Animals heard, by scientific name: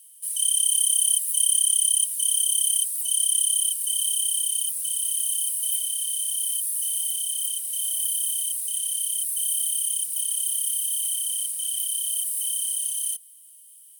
Phaneroptera nana